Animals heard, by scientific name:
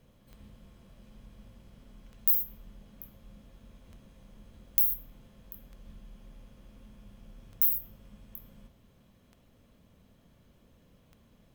Isophya rhodopensis